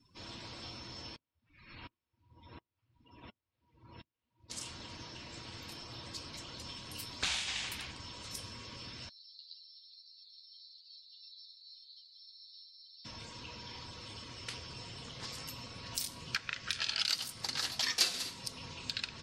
ER Vendingmachine
Vending machine sequence in outdoor "lounge" at the hospital emergency room recorded with DS-40.